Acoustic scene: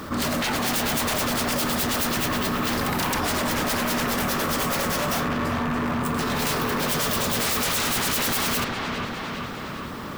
restroom